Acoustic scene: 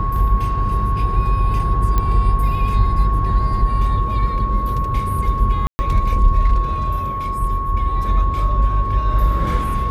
car